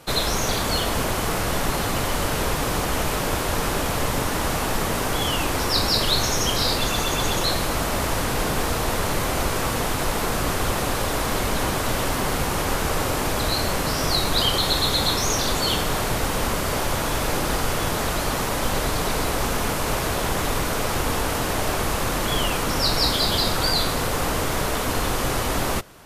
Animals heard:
Fox Sparrow